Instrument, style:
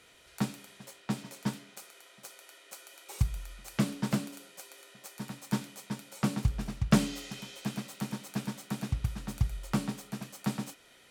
drum kit, jazz